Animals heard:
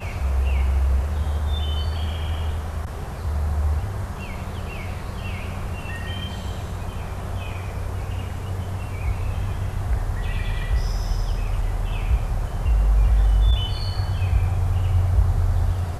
American Robin, Wood Thrush